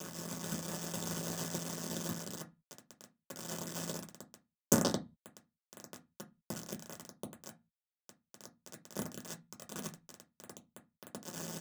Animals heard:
Hawaii Amakihi